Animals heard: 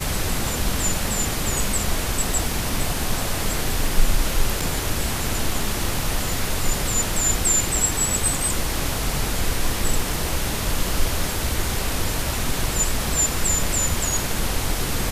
Golden-crowned Kinglet